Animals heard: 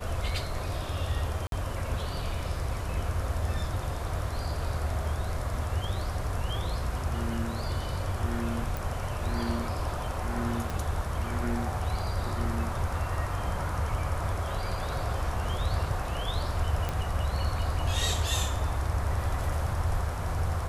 Blue Jay, Eastern Phoebe, Northern Cardinal